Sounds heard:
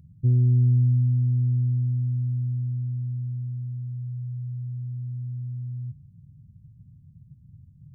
bass guitar, guitar, plucked string instrument, musical instrument, music